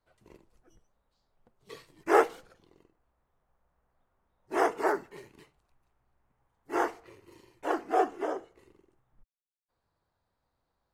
Dog Barking SFX
Big Dog Barking at Me